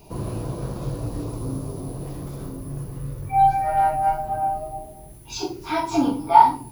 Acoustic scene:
elevator